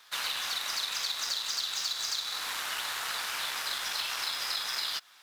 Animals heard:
Black-throated Green Warbler, Ovenbird, Red-eyed Vireo